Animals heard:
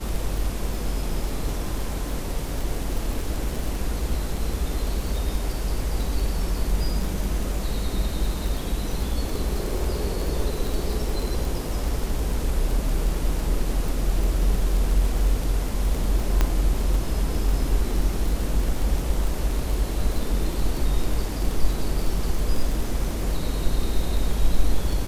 Black-throated Green Warbler, Winter Wren